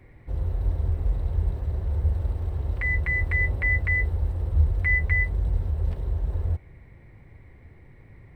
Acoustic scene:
car